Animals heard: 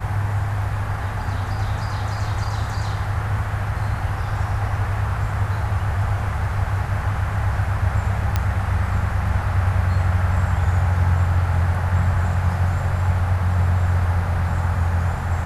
Ovenbird